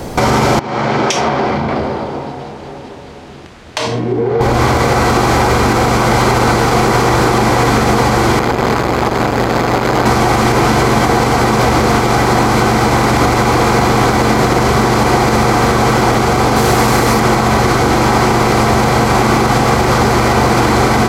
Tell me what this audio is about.
wall fan small switch on off ventilaton motor
switch, off, small, wall, ventilaton, motor, fan